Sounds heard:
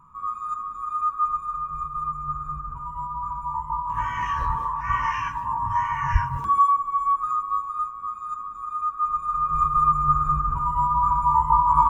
crow, bird, wild animals, animal